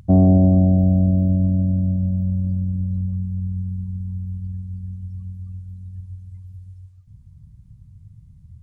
Single note played on an acoustic guitar from bottom E to the next octave E
acoustic, acoustic-guitar, guitar, pluck, single-note